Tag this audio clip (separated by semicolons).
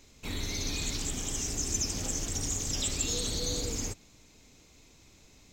ambience; Ambisonic; Ambix; field-recording; garden; Harpex; second-order; Soundfield; soundscape; ST450